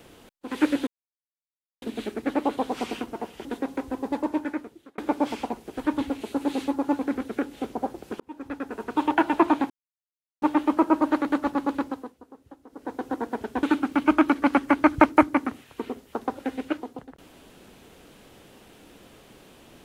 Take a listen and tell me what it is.
Recorded by cell. Sound of playing ferret.
animal, Ferret, happy, playing